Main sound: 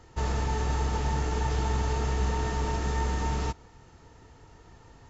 fan